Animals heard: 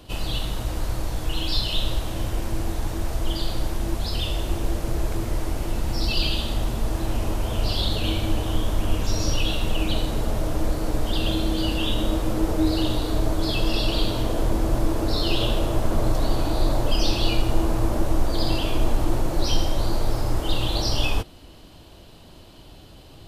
Eastern Phoebe, Red-eyed Vireo, Scarlet Tanager